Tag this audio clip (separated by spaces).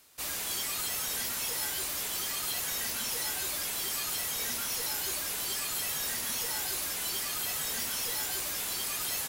noise stereo